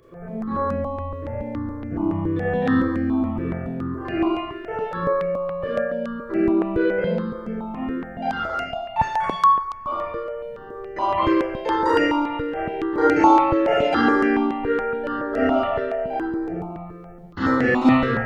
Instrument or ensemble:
solo piano